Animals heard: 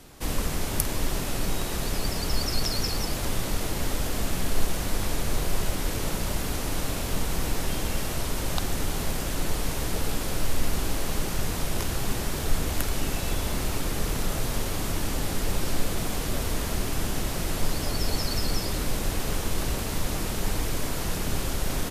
Hermit Thrush, Yellow-rumped Warbler